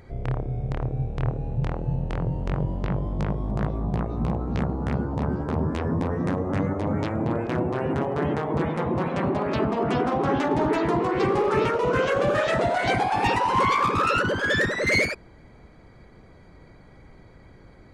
Machine Startup
An SFX I created for my game. I used 3ML Piano Editor and Adobe Audition (for the tone generator), and Audacity for editing.